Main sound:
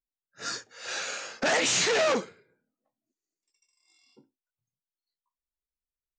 sneeze